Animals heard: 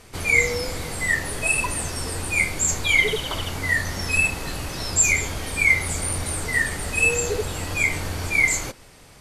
Andean Motmot, Chestnut-capped Brushfinch, Golden-faced Tyrannulet, White-tipped Dove, Yellow-backed Oriole